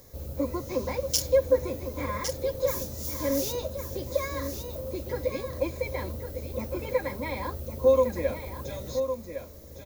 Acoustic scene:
car